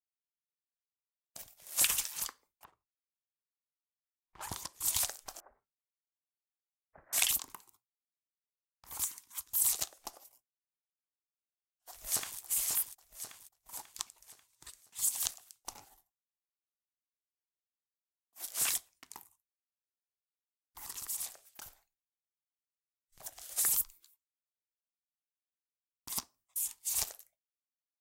Taurus G2c Fabric Holster
Holstering my 9mm Taurus G2c in a Crosman fabric holster fastened with plastic buckle. Varied speeds. With and without unbuckle clicks. Multi-Purpose. Recorded indoors using a Blue-Yeti microphone. Cleaned in Audacity.
G2C, backpack, pistol, velcro, fabric, glock, drop, holster, belt, slide, equipment, zip, click, firearm, Taurus, gun, inventory, weapon, pick-up, bag, unzip, buckle, inspect